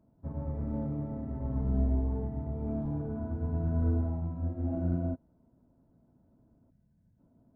Mysterious Horror Theme Song
An Intense Mystery & Horror themed song for to be used in any project.
If you are planning to use it I would really aprreciate credits <3